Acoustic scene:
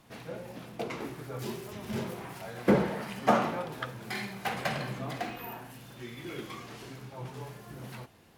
crowded indoor